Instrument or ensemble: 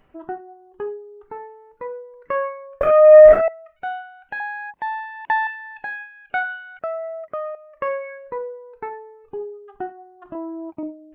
electric guitar